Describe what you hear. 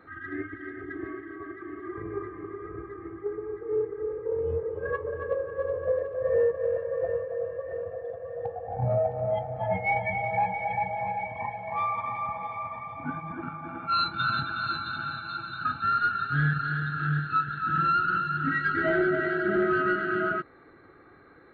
Samurai Jugular - 34
A samurai at your jugular! Weird sound effects I made that you can have, too.
effect, sound, trippy, sci-fi, time, dilation, high-pitched, sfx, sweetener, experimental, spacey